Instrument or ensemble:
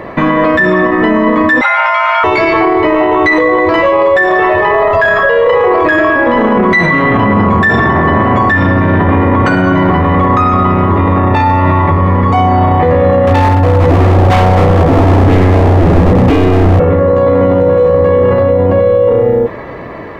solo piano